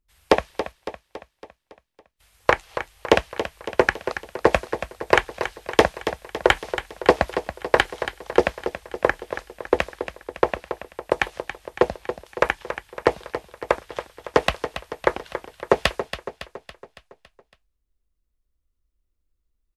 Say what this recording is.
footstep girl
A girl walk
girl, people, footstep